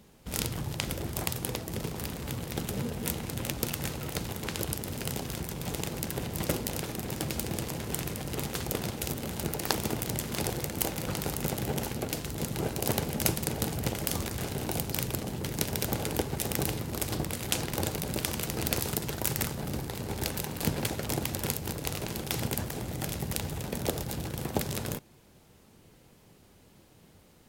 Nuotio luolan suulla / Campfire at the mouth of a cave, burning, flames crackle, some echo of the cave
Nuotio palaa, tulen ritinää ja rätinää. Hieman luolan kaikua.
Paikka/Place: Suomi / Finland / Ahvenanmaa, Askö
Aika/Date: 19.05.1988
Luola, Finnish-Broadcasting-Company, Field-Recording, Tuli, Cave, Tulitikku, Crackle, Nuotio, Cracking, Hum, Suomi, Soundfx, Liekit